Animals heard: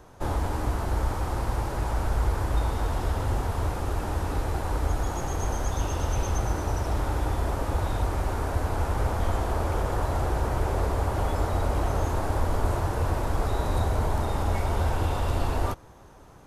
Common Grackle, Downy Woodpecker